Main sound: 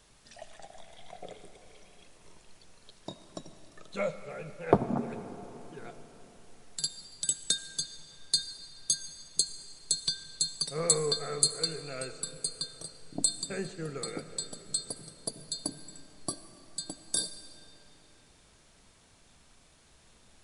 laughter